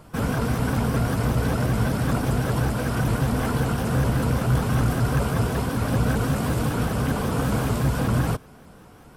water fill
some familiar household laundry sounds. mono recording. concrete/basement room. washer filling with water (loop).